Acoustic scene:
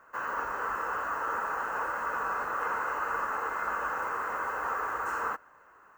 elevator